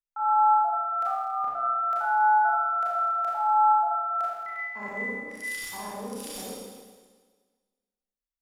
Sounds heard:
telephone, alarm